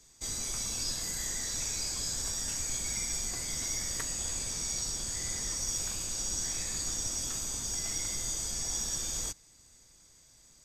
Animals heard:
Black-billed Thrush, Hauxwell's Thrush